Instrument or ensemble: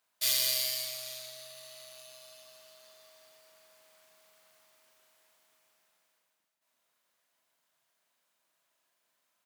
mbira mavembe (gandanga)